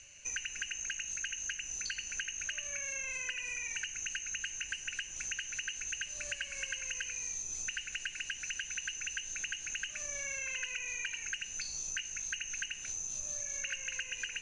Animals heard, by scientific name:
Dendropsophus nanus, Leptodactylus podicipinus, Physalaemus albonotatus